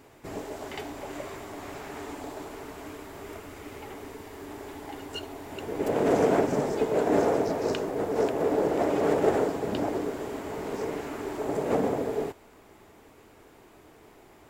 Contact mic recording of the Golden Gate Bridge in San Francisco, CA, USA at the center of the span, main cable above suspender #63 (Take 02). Recorded October 18, 2009 using a Sony PCM-D50 recorder with Schertler DYN-E-SET wired mic. Note the radio(?) squeaks probably from the weather telemetry gear installed on the bridge.